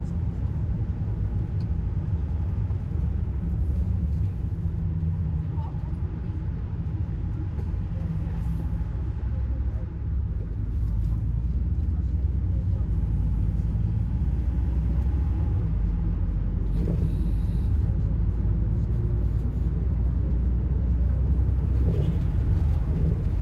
This is the recording I made while traveling in a bus in 500t. 500t is one of the longest bus routs in İstanbul.